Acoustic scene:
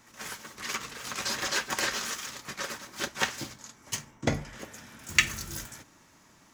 kitchen